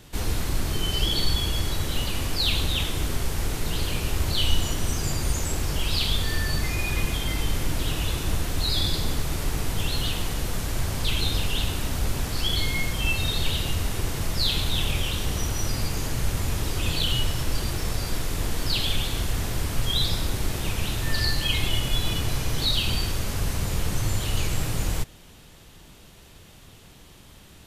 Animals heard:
Black-throated Green Warbler, Blackburnian Warbler, Blue-headed Vireo, Hermit Thrush, Red-eyed Vireo